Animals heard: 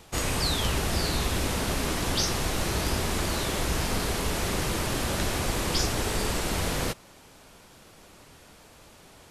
Rufous-collared Sparrow